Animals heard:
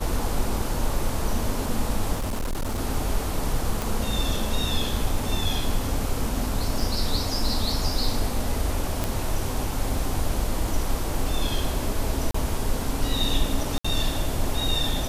Blue Jay, Common Yellowthroat